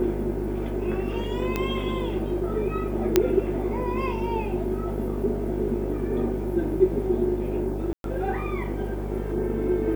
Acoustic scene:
park